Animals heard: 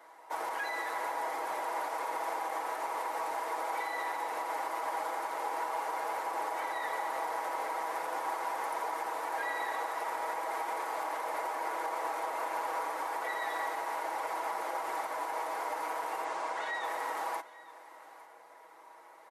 Ring-billed Gull